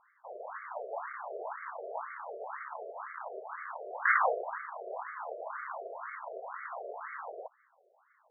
I recorded an old elevator, the arrival, the trip and the end of it. It made a horrible noise, made me feel anxious so it can be useful.
Recorded with a Sony ICrecorder
Postprocessed to cut low rumble in StudioOne3
Recorded at a hotel in Acapulco,MX
Ricardo Robles
Música & Sound FX